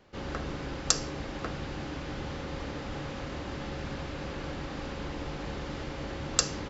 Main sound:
valve